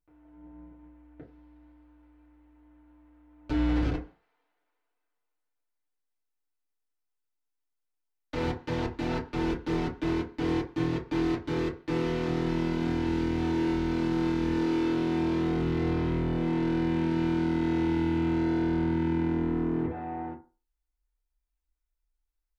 The sound of a live guitar, two pickups with one pickup turned off. Rapidly switching between the one that is off and the one that is on. You know you have heard this technique used before on all the 70's rock albums.
Then the pickup switch effect.